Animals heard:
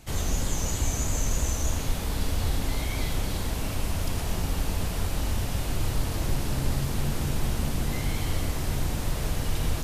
Black-and-white Warbler, Blue Jay, Ovenbird